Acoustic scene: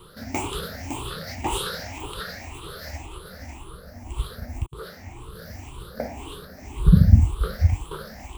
elevator